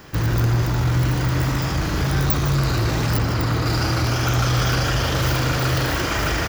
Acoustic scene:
street